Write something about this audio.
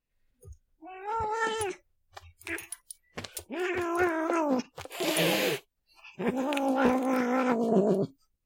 angry cat
don't worry she wasn't bothered too much to get this, my two cats just don't always get along very well
cat, growl, hiss, growling, hissing, animal, pet, feline, cats, cat-hissing, pets